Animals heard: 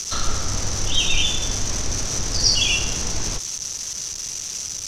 Red-eyed Vireo